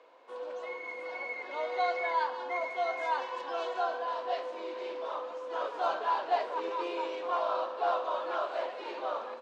Nos portamos bien, no somos putas. Canto de una mujer que aplaude mientras se aleja. Nosotras decidimos como nos vestimos con una sirena de fondo. Fuera la iglesia, de todas las escuelas.